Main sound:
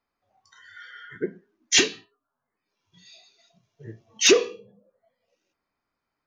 sneeze